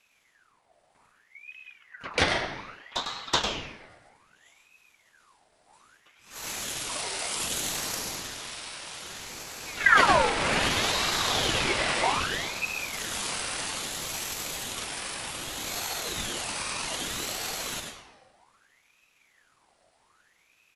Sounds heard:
door open close, running water, toilet flushing